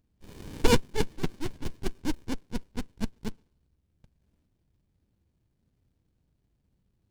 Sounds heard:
laughter, human voice